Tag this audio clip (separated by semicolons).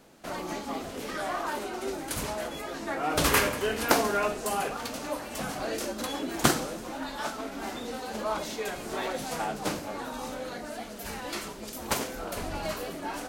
lockers; school; crowd; high; int; hallway